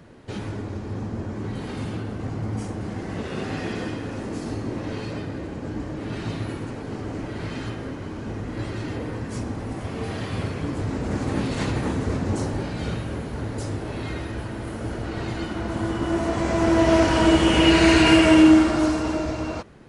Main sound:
train